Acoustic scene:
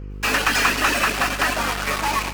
restaurant